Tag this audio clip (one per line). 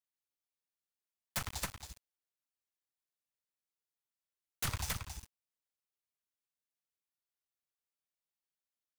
fire
gun
hit
rifle
shot
target
weapon